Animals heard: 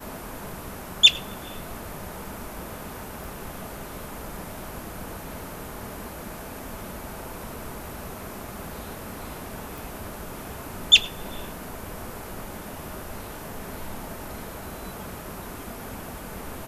Clark's Nutcracker, White-crowned Sparrow